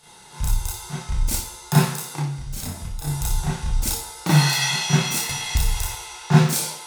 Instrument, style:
drum kit, jazz